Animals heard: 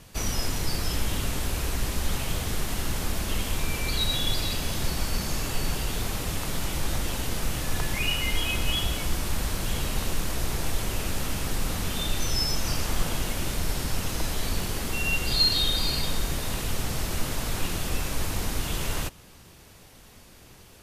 Hermit Thrush